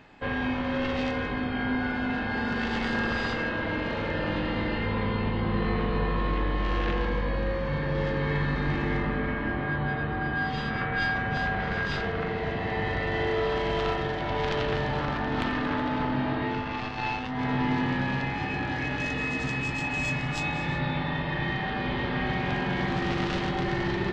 ambient sounds 14
Scary ambient sounds... almost musical, perfect for a horror scene in a movie or a game. Try morphing it further by reversing and/or time-stretching it! Fully made with a 7-string electric guitar, a Line 6 Pod x3, and delicious amounts of post-processing, sampling and VST effects :D
alien, ambience, ambient, background, creepy, dark, drone, effect, fear, film, filter, fx, game, guitar, guitareffects, horror, illbient, lovecraftian, monstrous, movie, scary, soundesign, soundtrack, spooky, suspence, suspense, terrifying, terror, texture, thrill